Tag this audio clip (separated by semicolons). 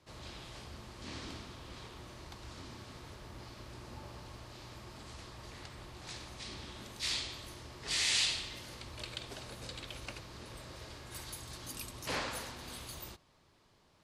ambient; field-recording; library; stereo